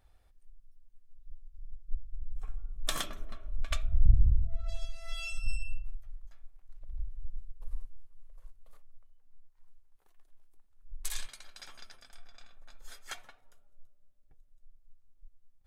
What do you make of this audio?
Metal Door
A wrought iron gate in Tzia